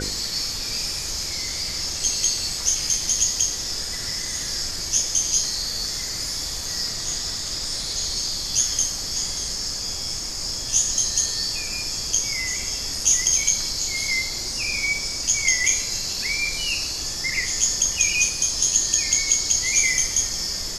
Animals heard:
Amazonian Barred-Woodcreeper, Hauxwell's Thrush, Little Tinamou, Long-billed Woodcreeper, unidentified bird